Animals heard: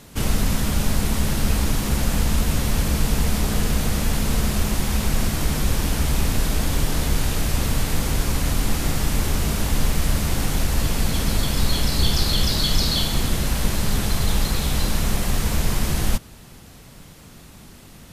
Ovenbird